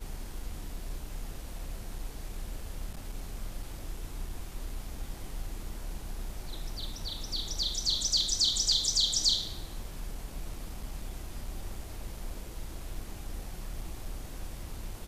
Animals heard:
Ovenbird